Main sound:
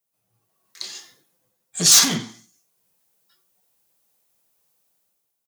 sneeze